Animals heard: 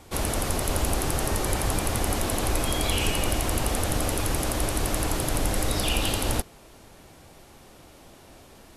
Red-eyed Vireo, Wood Thrush